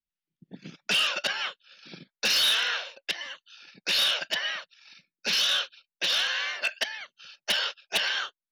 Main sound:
cough